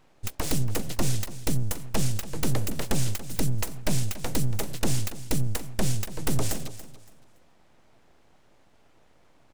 A simple 4 bar drum beat you can loop. Made in MAGIX Music Maker MX 2013.